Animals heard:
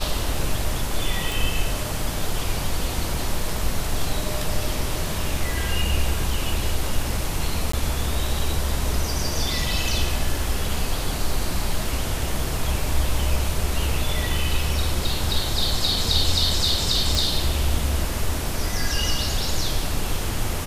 Chestnut-sided Warbler, Eastern Wood pewee, Ovenbird, Pine Warbler, Wood Thrush